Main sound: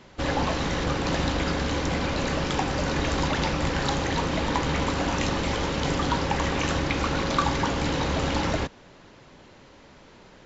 pump